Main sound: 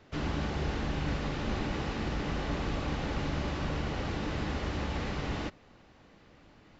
fan